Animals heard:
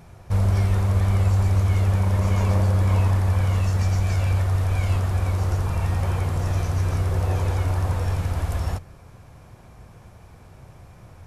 Blue Jay